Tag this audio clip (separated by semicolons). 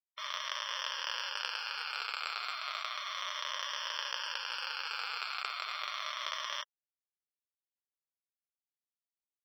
extreme; click; geiger; high; counter; geiger-counter; radiation; very-high